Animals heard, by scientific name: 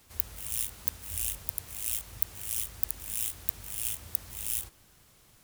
Myrmeleotettix maculatus